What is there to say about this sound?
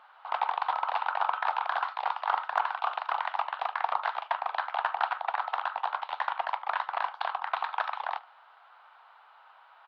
Me applauding 10 times, then layering each of the recordings in Audacity, recorded using an iMac's built in microphone. Then, processed (using iZotope's Vinyl: wear 60%, dust -5.5dB, year 1930) to sound vintage.
1930s, applause